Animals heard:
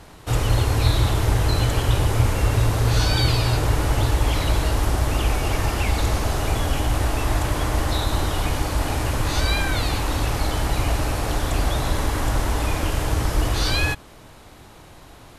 Gray Catbird